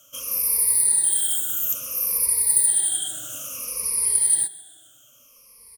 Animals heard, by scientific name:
Pholidoptera stankoi